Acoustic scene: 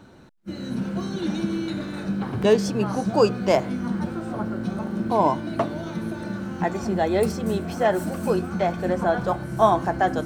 restaurant